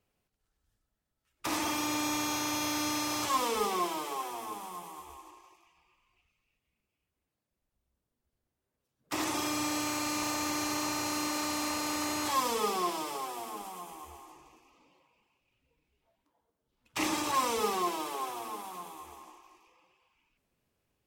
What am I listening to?
Metal Punch 01 Cleaned
robot, motor, machine, pump, spool, hydraulic, robotic, factory, machinery, industrial, mechanical, whir